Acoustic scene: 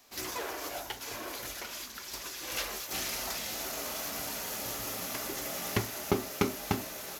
kitchen